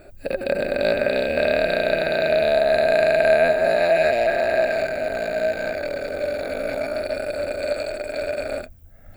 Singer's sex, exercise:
male, arpeggios